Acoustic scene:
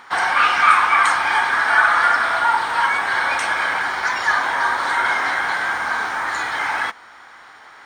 residential area